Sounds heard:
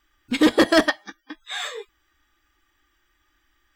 laughter, human voice